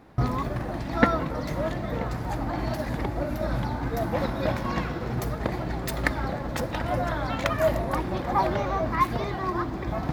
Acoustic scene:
park